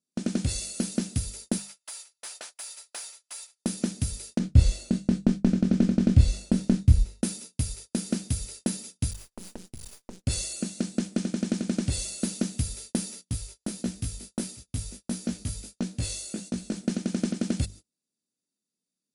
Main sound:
drums